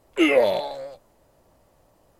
Male Death 04
Recorded by mouth
scream, dying, man, voice, human, vocal